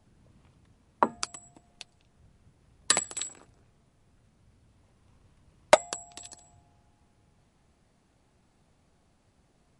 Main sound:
insect buzz